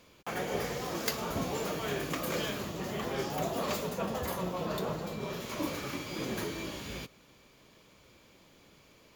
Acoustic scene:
cafe